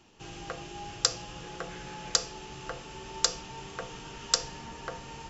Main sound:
valve